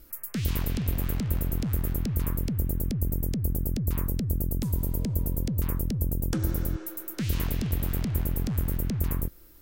PSYTRANCE loop by kris klavenes
club, PSYTRANCE, trance